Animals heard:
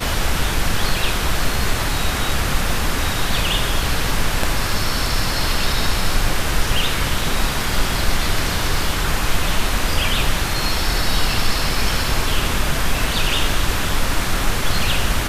Black-capped Chickadee, Pine Warbler, Red-eyed Vireo